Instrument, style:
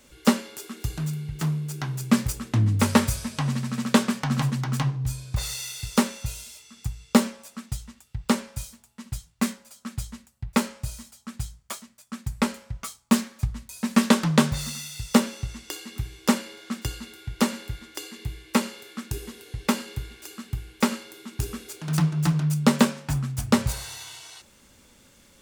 drum kit, rock